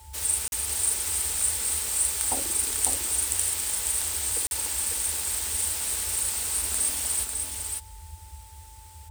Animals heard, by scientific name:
Poecilimon affinis